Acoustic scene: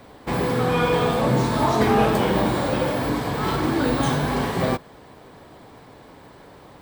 cafe